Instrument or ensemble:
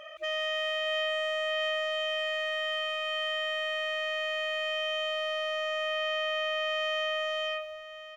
alto saxophone